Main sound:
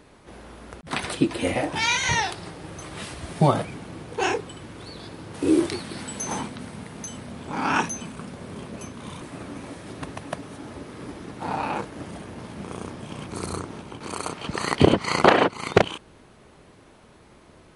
cat meow